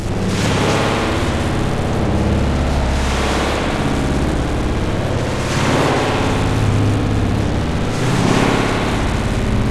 Water wave Beach Peoples Field-recording 200815 0036
Water wave Beach Peoples ships Field-recording
Recorded Tascam DR-05X
Edited: Adobe + FXs + Mastered
beach, coast, field-recording, nature, ocean, Peaceful, people, Peoples, sea, seaside, ships, shore, speak, vast, water, wave, waves